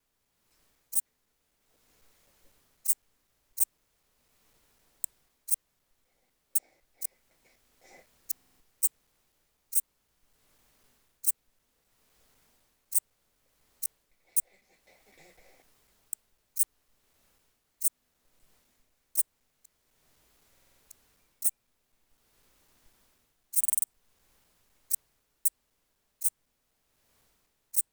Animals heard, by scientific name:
Eupholidoptera megastyla